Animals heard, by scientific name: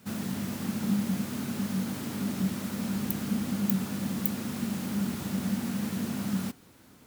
Tylopsis lilifolia